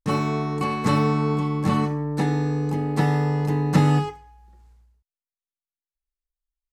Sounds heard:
acoustic guitar, strum, guitar, plucked string instrument, musical instrument, music